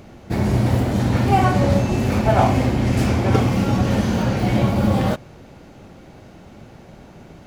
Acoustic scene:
crowded indoor